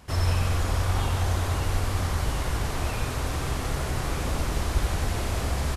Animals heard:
Song Sparrow